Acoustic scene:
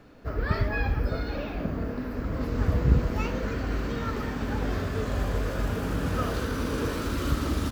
residential area